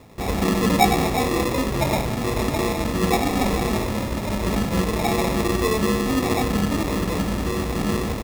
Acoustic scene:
cafe